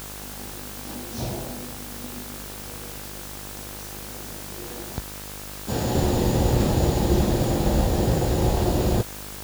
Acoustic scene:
elevator